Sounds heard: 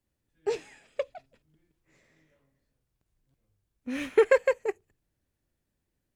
laughter, human voice